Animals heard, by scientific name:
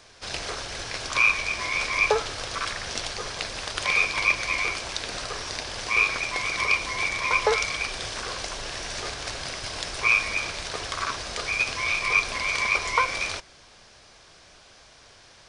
Boana albomarginata, Boana faber